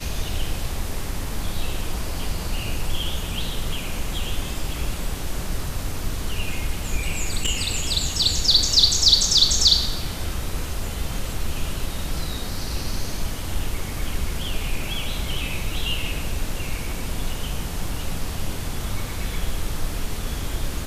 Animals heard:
American Robin, Black-throated Blue Warbler, Blackburnian Warbler, Blue Jay, Ovenbird, Pine Warbler, Red-eyed Vireo, Scarlet Tanager